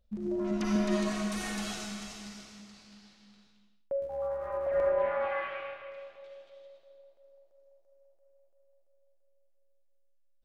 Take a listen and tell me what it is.
Abstract Sounds A - A MakeNoise Morphagene Reel
abstract, ambient, atmosphere, atmospheric, avant-garde, dark, electronic, generative, make-noise, makenoise, mgreel, micro-sound, microsound, morphagene, musique-concrete, mysterious, reel, sounds, strange, tonalities, weird